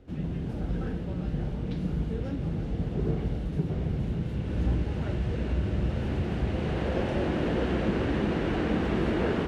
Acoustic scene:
subway